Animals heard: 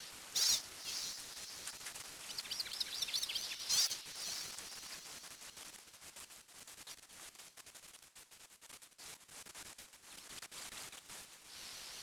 Hawaii Amakihi